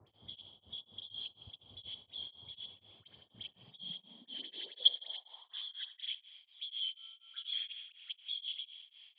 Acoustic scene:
park